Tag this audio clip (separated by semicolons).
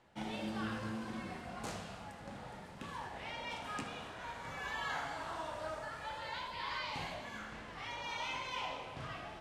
Basketball; Kids; School; Outdoors; Playing; Crowds; Ambience